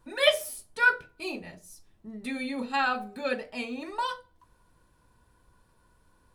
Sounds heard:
yell, shout, human voice